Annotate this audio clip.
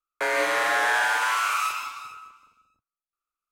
Seamless loop of a synthetic alarm sound with enough reverberation to sound as if it could be on a ship of some sort, or in a factory, or whatever. This is not modeled on any real sound, but created from scratch mathematically in Cool Edit Pro.
abox, alarm, alert, ambient, klaxon, loop, sci-fi, ship, synthetic